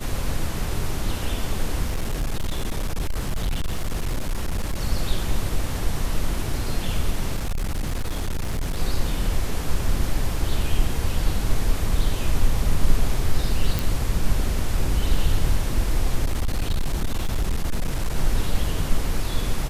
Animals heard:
Red-eyed Vireo